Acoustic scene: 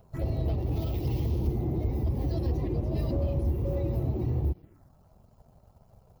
car